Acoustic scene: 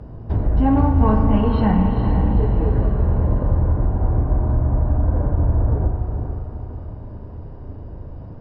bus